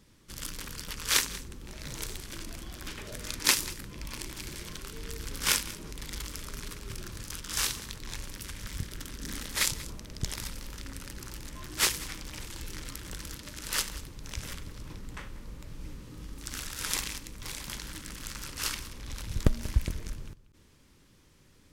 Pas sur feuilles mortes
Sound of steps on dead leaves recreated with a plastic bag.
dead-leaves, steps, walking